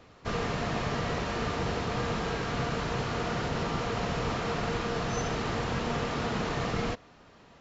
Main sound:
fan